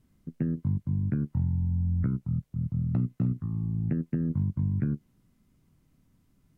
Simple Bass guitar riff.
bass, guitar, riff